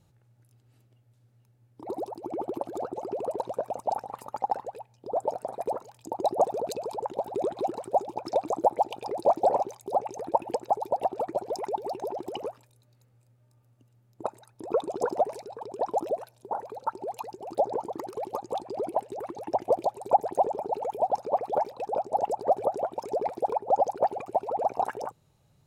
water blups
babbling, gurgle, liquid